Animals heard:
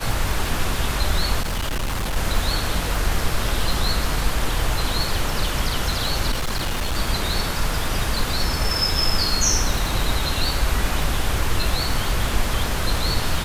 Black-throated Green Warbler, Ovenbird, Winter Wren, Yellow-bellied Flycatcher